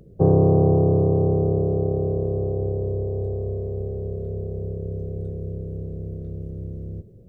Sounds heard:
piano, keyboard (musical), musical instrument, music